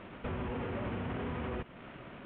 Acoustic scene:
restaurant